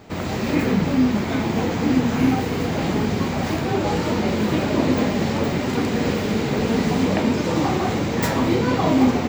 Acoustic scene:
subway station